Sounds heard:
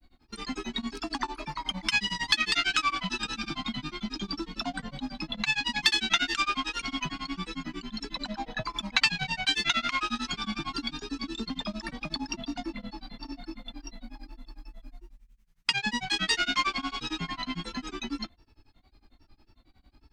phone ringing